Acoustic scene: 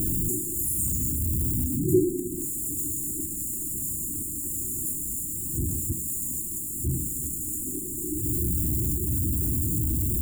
restroom